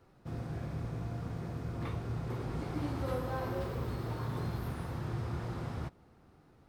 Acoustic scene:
subway